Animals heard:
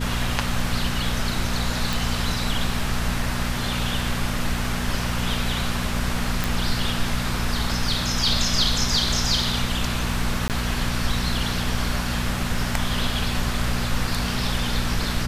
Ovenbird, Red-eyed Vireo